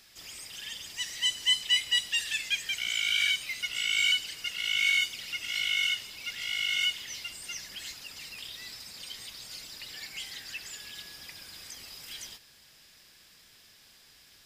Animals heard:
Hamerkop